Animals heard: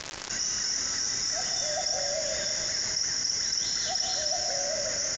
Black-fronted Nunbird, Chestnut-winged Foliage-gleaner, Dusky-capped Greenlet, Plumbeous Pigeon, Undulated Tinamou, Yellow-margined Flycatcher